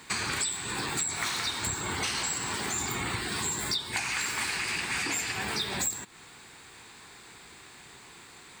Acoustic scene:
park